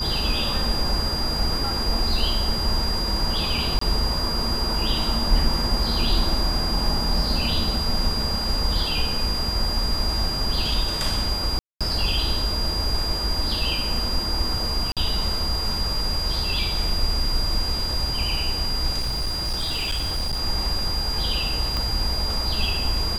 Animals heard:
Eastern Wood pewee, Red-eyed Vireo